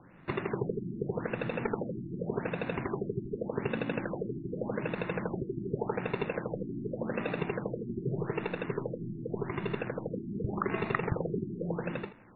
ZX Spectrum Music
Some classical piece in an awful variation.
game, game-music